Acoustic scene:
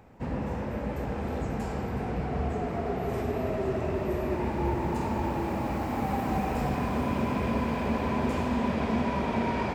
subway station